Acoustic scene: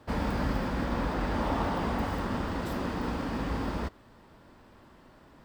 residential area